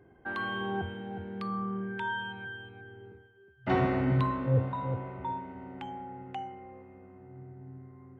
A creepy tune I made in GarageBand for a show called Victors Crypt. I did some chords first on piano followed by some sound effects and melody in the background. I think it might be usefull in something spooky, alien-like, strange... Anyway I hope you like it